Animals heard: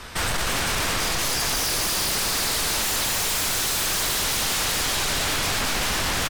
Blackburnian Warbler, Louisiana Waterthrush, Ovenbird